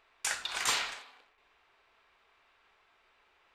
This is sound of Shotgun Reloading.
It is created using Baikal`s MP-654K, and edited in Audacity.
You can use this sound in any game where there is Shotgun. For example, mods for Doom 3.
doom, freedoom, gun, reload, shotgun, weapon